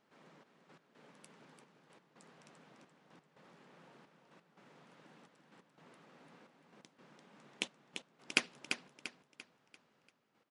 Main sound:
fire